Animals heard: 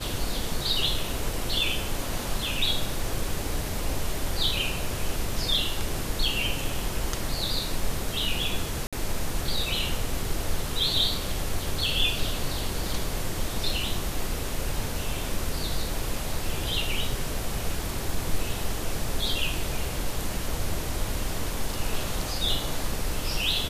Ovenbird, Red-eyed Vireo